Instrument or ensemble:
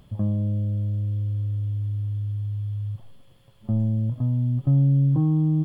electric guitar